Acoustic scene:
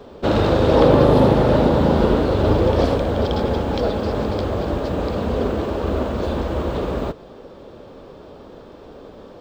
residential area